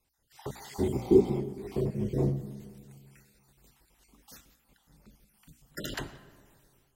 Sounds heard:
window open close